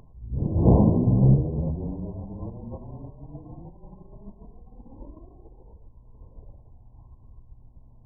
masking tape reversed
peeling tape off of a masking tape roll (reverse)
tape, reverse, MTC500-M002-s14, masking, manipulated